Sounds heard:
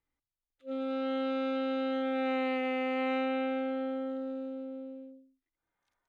wind instrument and woodwind instrument, musical instrument, music